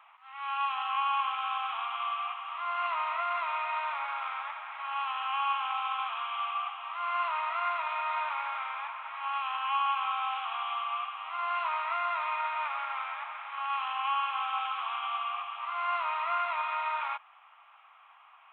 Dark Medieval Female Background Vocal - Bbmin - 110bpm
background, cinematic, dark, eerie, emotional, female, girl, hip-hop, hiphop, medieval, rap, scary, serious, spooky, trap, trippy, vocal, voice, vox, woman